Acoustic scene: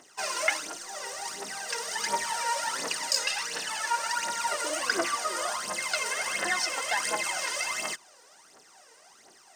restaurant